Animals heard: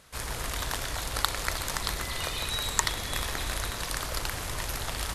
Black-capped Chickadee